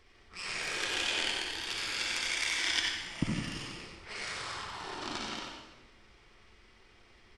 Foley recording of a goose-neck reading lamp lamp (you can bend it into any position and it will stay that way) mounted to a bed in a hotel room. Features a lot of groaning, clicking, bending, stretching, etc. Could be used for rope torsion sfx, pitched down for metal stress / strain / fatigue, clicking elements could be used for creature sounds.